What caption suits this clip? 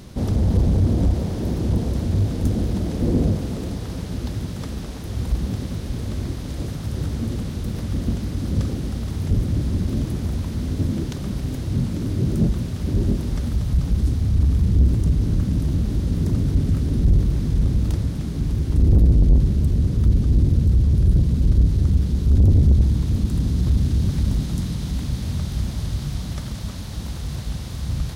thunder rain wind cut
Summer thunderstorm, wind, and rain recorded at sunset in the woods.
chain: mic pair AKG414 -> Drawmer 1969 -> EQ EAR825 -> Manley Vary mu
it is free for listening and sound production
rain, thunder, wind